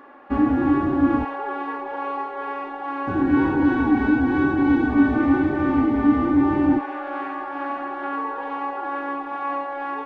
air ambience could be used ona movie or a song intro or watevers clever cheers!
ableton-live, synth-air, synth-brass